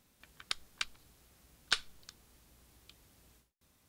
Tape Misc 9
Lo-fi tape samples at your disposal.
lo-fi, misc, collab-2, mojomills, Jordan-Mills, lofi